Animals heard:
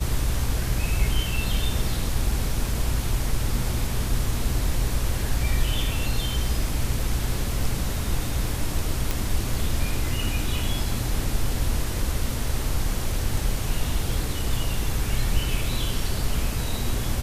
Swainson's Thrush, Unknown